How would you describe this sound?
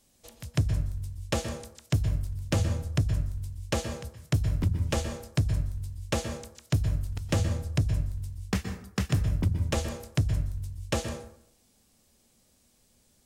idm or downtempo drumloop with fills created by me, Number at end indicates tempo
drumloop, downtempo, loop, beat, drum, idm